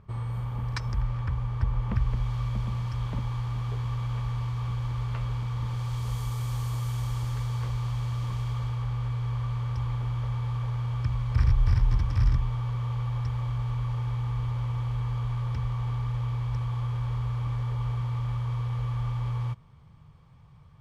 Hard disk drive Hitachi from 2005
Sounds of an old hard disk drive from 2005 (Hitachi). You hear starting of the spinning noise and the heads rumbling when data is read and written. I started a short defragmenting to make the disk noisy.
Recorded with a Roland R-05
computer, defragmenting, disk, drive, hard, hdd, machine, motor, noise, rattle